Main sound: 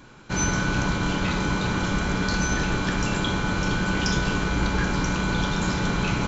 pump